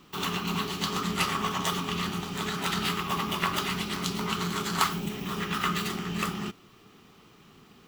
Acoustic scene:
restroom